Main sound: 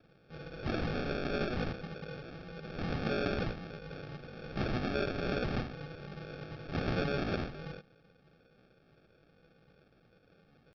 slide rail